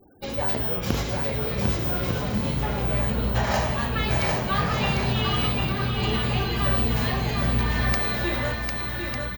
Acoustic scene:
cafe